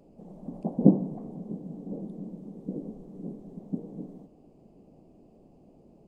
Some fireworks going on medium-often in the distance, recorded in stereo. I'm not sure if the quality is great, I mastered this recording and removed wind with poor headphones.